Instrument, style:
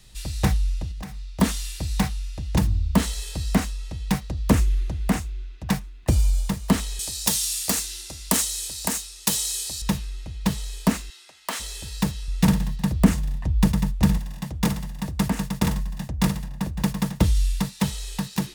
drum kit, jazz